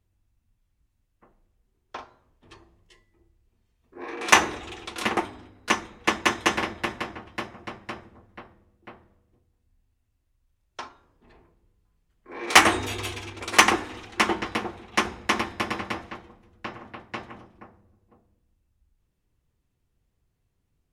metal bender creaks clacks bending creaks harder
bender, bending, clacks, creaks, metal